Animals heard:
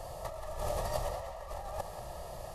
Canada Goose